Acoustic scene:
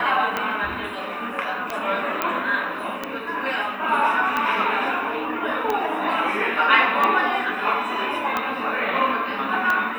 cafe